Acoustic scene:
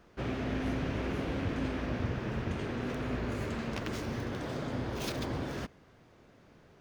street